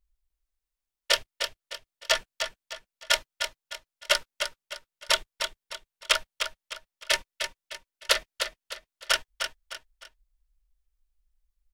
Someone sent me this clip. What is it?
Small Analog clock ticking. Recorded with condenser microphone. No background noise/"white noise".